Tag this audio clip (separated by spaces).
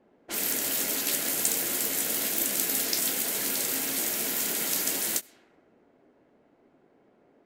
bathroom faucet off shower water